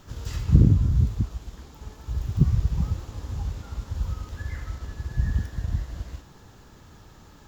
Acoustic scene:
park